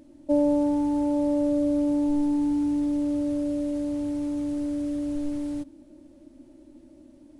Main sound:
piano